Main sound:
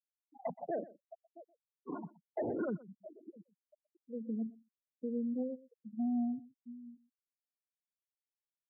cough